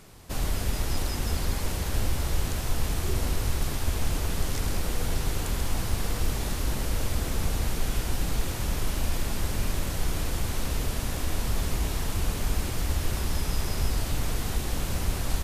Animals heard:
Yellow-rumped Warbler